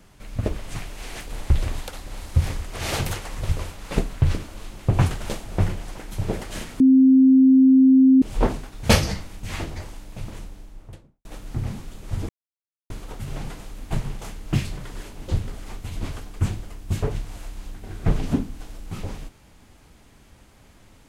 footsteps on wooden floor
Me walking on a wooden floor. It sounds a bit hollow. Recorded with a Sony HI-MD walkman MZ-NH1 minidisc recorder and two Shure WL183.